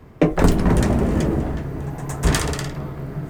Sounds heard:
sliding door, train, rail transport, vehicle, door, domestic sounds and home sounds